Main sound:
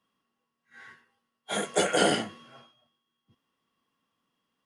throat clearing